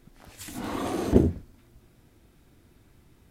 Interior recording of a chair/stool being moved sliding on the floor.
chair, household, interior, scrape, sit, stand, stool